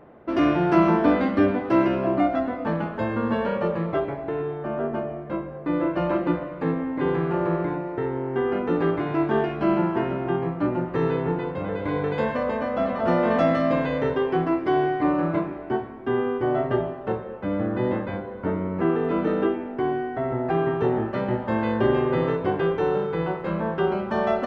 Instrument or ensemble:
solo piano